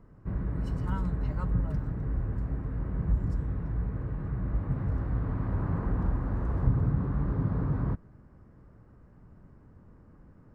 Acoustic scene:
car